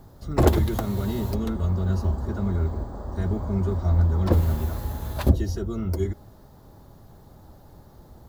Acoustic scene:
car